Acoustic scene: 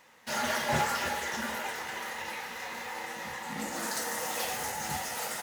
restroom